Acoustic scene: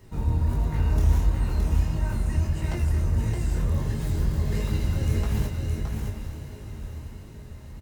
car